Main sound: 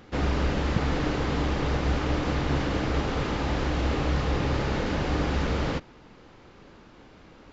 fan